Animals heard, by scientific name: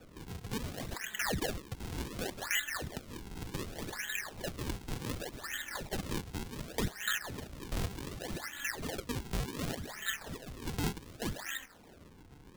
Boana bischoffi, Leptodactylus latrans, Sphaenorhynchus surdus